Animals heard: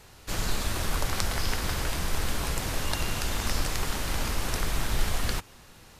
Hermit Thrush, Ovenbird